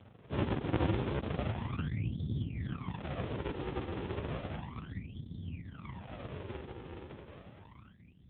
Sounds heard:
thunder, thunderstorm